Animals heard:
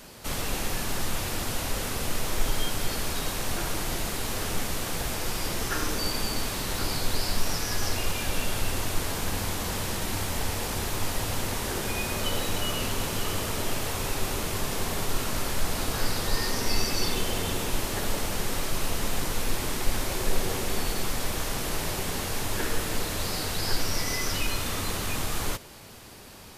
Black-throated Green Warbler, Hermit Thrush, Northern Parula, Scarlet Tanager